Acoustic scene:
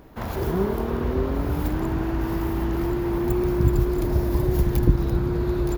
street